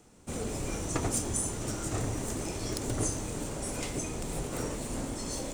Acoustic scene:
crowded indoor